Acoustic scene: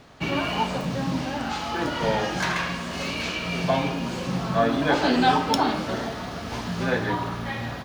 crowded indoor